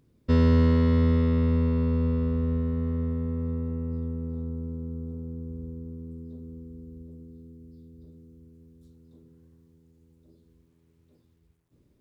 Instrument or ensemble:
harpsichord